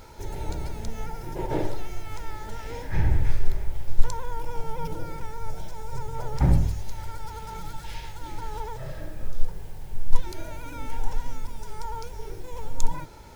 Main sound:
mosquito